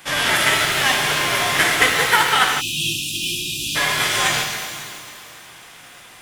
people in tuczno310710
31.07.2010: about 23.00. open-air festival in Tuczno (is a town in Walcz County, West Pomeranian Voivodeship in northwestern Poland) organised by MISIETUPODOBA (artistic association from Poznan). sounds made by talking people, in the background some music. it was after an experimental electro live act.